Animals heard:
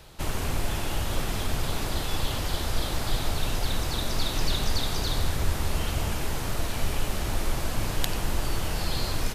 Black-throated Blue Warbler, Ovenbird, Red-eyed Vireo